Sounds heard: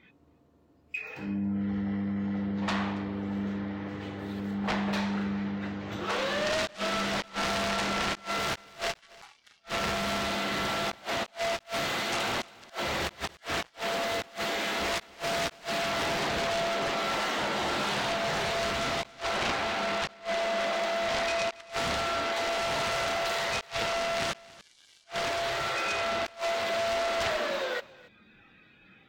microwave, vacuum cleaner